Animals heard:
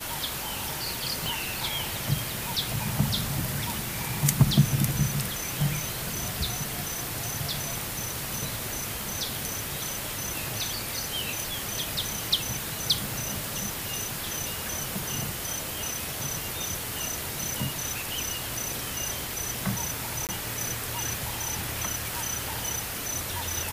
Scarlet-chested Sunbird